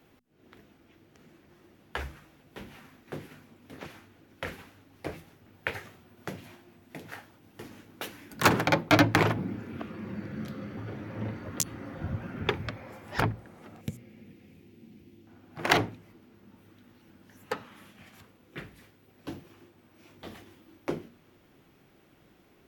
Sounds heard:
footsteps, window open close